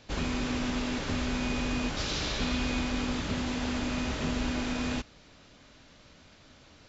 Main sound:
slide rail